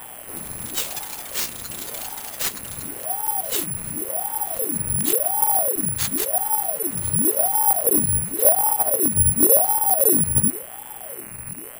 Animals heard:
Hawaii Amakihi